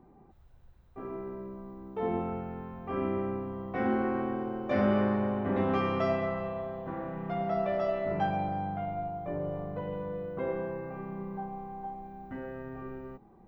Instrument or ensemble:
solo piano